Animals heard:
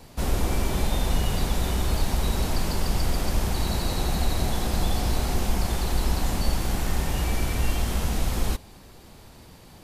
Black-throated Blue Warbler, Hermit Thrush, Ovenbird, Winter Wren